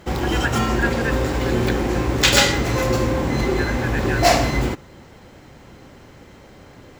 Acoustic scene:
restaurant